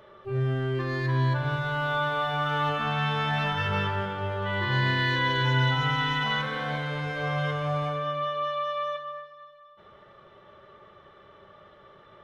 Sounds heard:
musical instrument, music